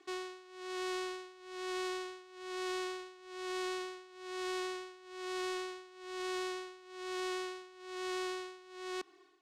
Transistor Organ Violin - F#4
Sample of an old combo organ set to its "Violin" setting.
Recorded with a DI-Box and a RME Babyface using Cubase.
Have fun!
vibrato, transistor-organ, analogue, vintage, combo-organ, strings, electronic-organ, 70s, sample, analog, electric-organ, string-emulation, raw